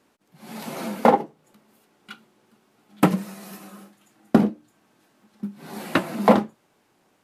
Sliding Wooden Chair
This sound of a wooden chair being dragged out from (and back into) a desk.